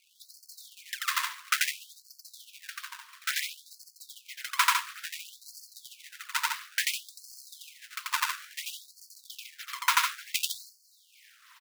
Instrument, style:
drum kit, rock